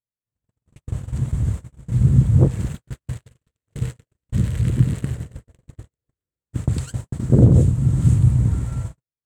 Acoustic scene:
residential area